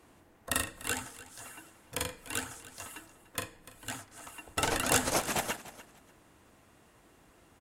SoundScape GPSUK Shania,Esel,Brian 5W
galliard, soundscape